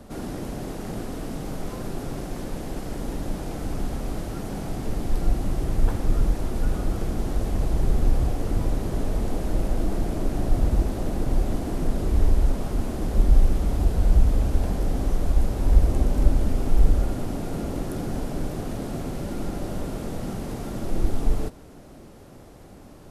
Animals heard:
Canada Goose